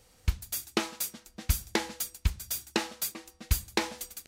funk acoustic drum loops